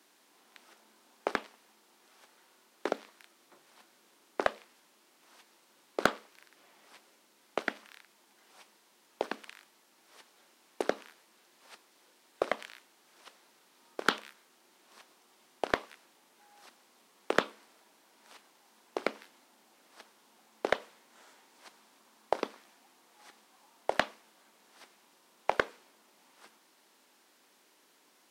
Footsteps, Sneakers, Tile, Slow
Hard-soled sneakers on a tile floor with a slow pace. Recorded using a Shure SM58 microphone.